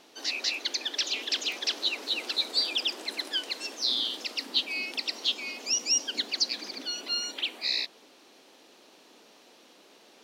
20060607.bird.gone.nuts
a bird singing like crazy and in a hurry. Don't know which species, but each time I listen to this song it makes me laugh. Recorded in Pine woodland near Hinojos, Huelva (South Spain). Sennheiser ME66 > Shure FP24 > iRiver H120(rockbox) / un pájaro que canta como loco y con muchísima prisa. Me troncho cada vez que lo oigo
birds, donana, environmental-sounds-research, field-recording, forest, nature, spring